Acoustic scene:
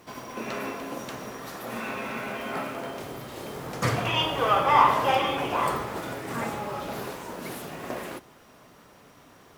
subway station